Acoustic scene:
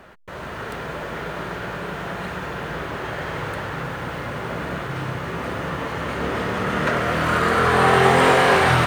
residential area